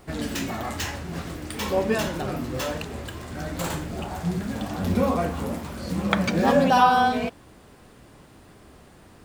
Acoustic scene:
restaurant